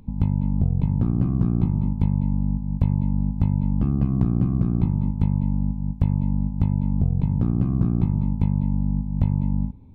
fingerbass loop heavy 150bpm
low slung loop with added compression, starts digging deep.
bassloop, bass, low, bass-loop, heavy